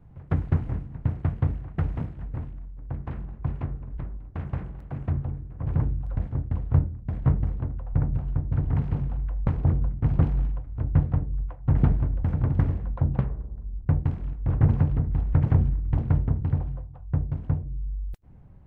War Drums 5
Keyboard improve processed through virtual synthesizer as ethnic drums.
drum-loop, drums, ethnic, improvised, percussion, percussion-loop, percussive, synth, synthesizer, war